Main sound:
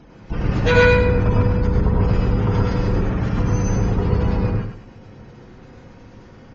slide rail